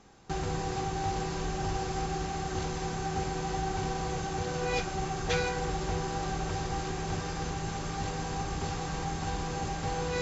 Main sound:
slide rail